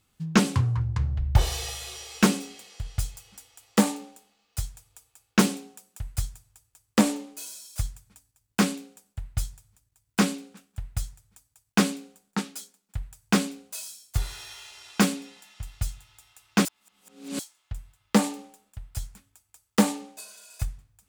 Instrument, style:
drum kit, rock